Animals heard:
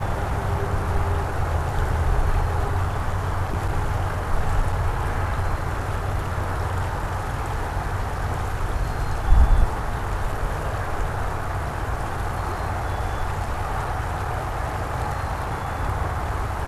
Black-capped Chickadee